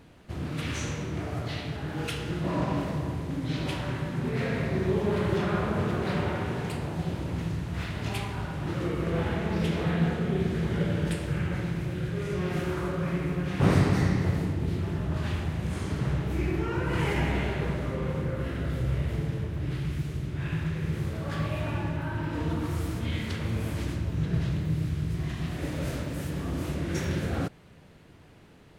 AMBPubl people walking up and down an echoey spiral staircase TK SASSMKH8020
Quite a few people walking up the 164 spiral steps of the Astoria Column as I walk down. It is quite narrow, crowded, and dizzying.
Microphones: Sennheiser MKH 8020 in SASS
Recorder: Zaxcom Maxx
ambience, crowd, echo, field-recording, people, reverb, spooky, talking, voices